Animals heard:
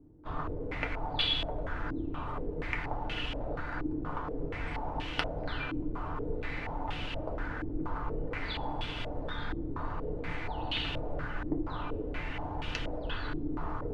Blue-headed Vireo, Hermit Thrush